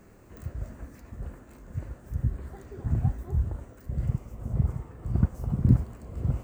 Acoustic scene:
residential area